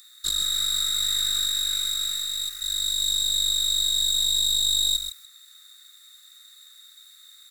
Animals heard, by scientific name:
Oecanthus dulcisonans